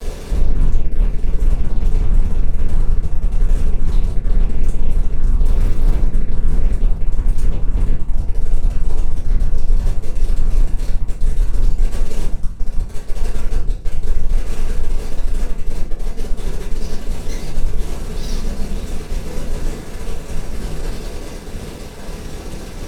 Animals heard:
Hawaii Amakihi